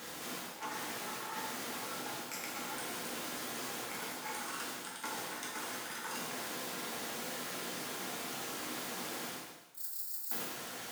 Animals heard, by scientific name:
Modestana ebneri